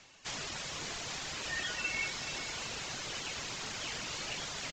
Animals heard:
Wood Thrush